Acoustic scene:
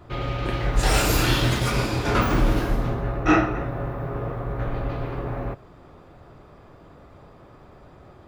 elevator